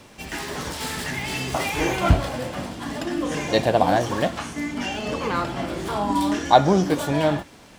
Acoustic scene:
restaurant